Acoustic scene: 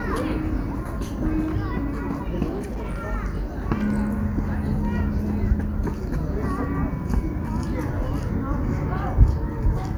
park